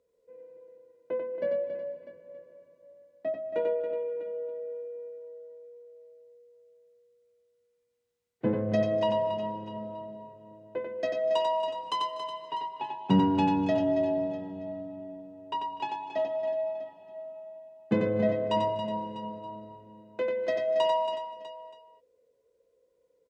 relaxation music #20
Relaxation Music for multiple purposes created by using a synthesizer and recorded with Magix studio.
relaxation, meditative, meditation, harp, relaxing, slow